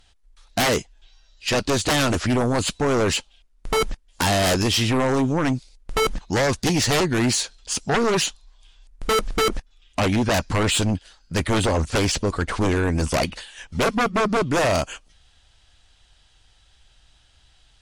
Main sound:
laughter